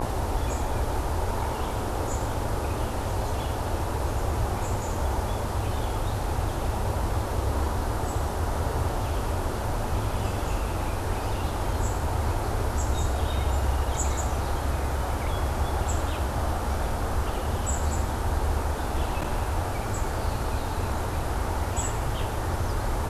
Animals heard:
unidentified bird